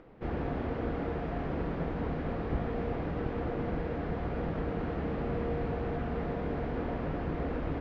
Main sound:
fan